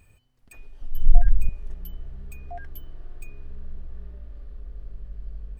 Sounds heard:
engine starting, engine